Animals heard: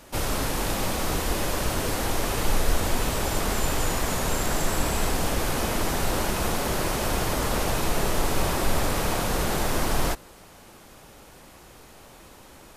Golden-crowned Kinglet, Red-breasted Nuthatch